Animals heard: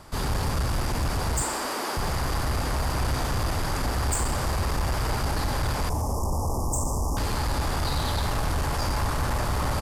American Goldfinch, Northern Cardinal, unidentified bird